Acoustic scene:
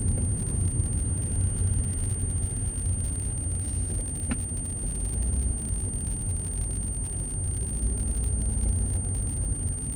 car